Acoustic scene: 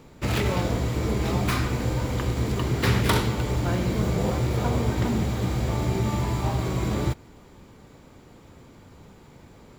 cafe